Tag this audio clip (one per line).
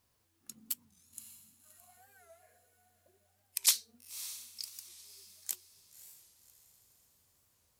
mechanism
metal
thunk
clink
lever
chunk
mechanical
gear